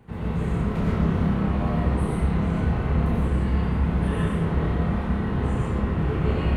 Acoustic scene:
subway